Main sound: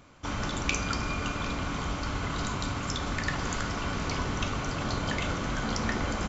pump